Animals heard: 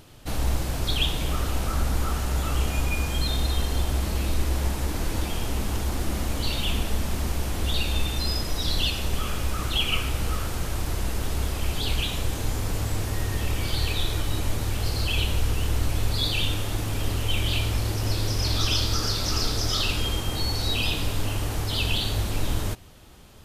American Crow, Hermit Thrush, Ovenbird, Red-eyed Vireo